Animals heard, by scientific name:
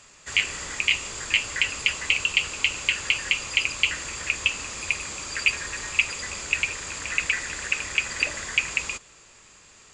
Boana bischoffi, Sphaenorhynchus surdus